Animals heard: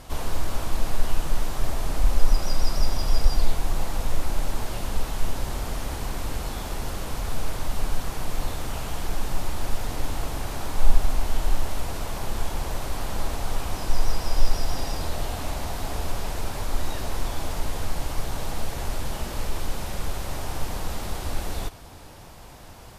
Blue Jay, Blue-headed Vireo, Yellow-rumped Warbler